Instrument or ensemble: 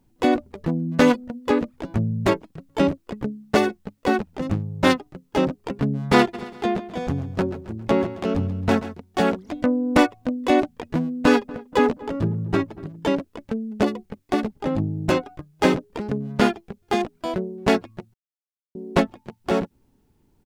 acoustic guitar